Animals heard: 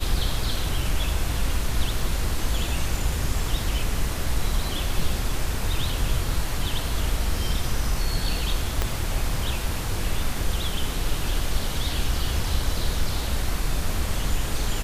Black-throated Green Warbler, Blackburnian Warbler, Ovenbird, Red-eyed Vireo